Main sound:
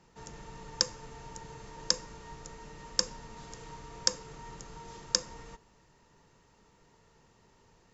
valve